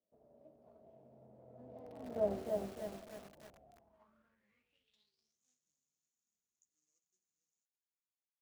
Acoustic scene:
bus